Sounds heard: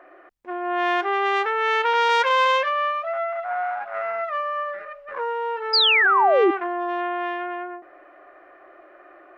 trumpet, brass instrument, musical instrument, music